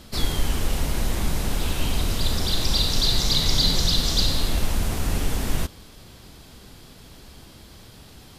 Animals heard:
Eastern Wood pewee, Ovenbird, Red-eyed Vireo